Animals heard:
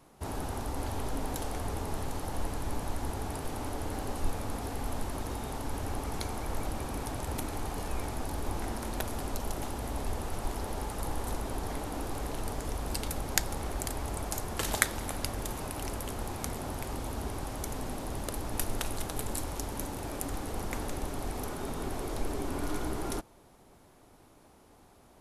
Canada Goose